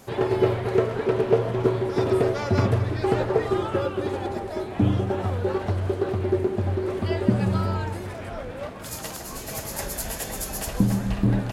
Entre conversaciones y tambores, la gente se va retirando pacificamente. De a poco se arma una batucada corta que se aleja.